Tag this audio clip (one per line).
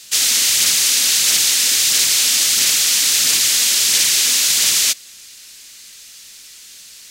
noise
stereo
white